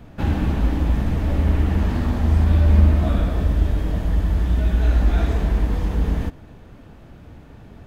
Staircase Ambience INT Gdn Floor Hum Traffic
This is a recording of the ambience in the staircase of a building in which my studio is located. Very nice hum, some people talking, traffic and background noises.